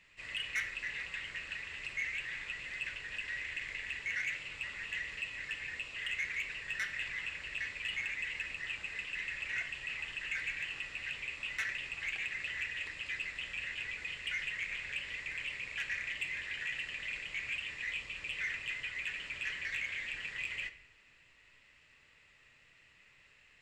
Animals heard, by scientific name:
Boana bischoffi, Sphaenorhynchus surdus